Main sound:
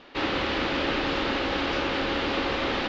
valve